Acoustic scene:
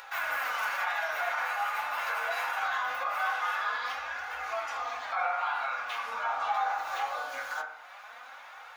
restaurant